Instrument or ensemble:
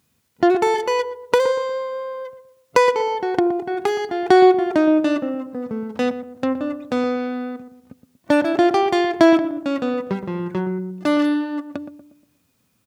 acoustic guitar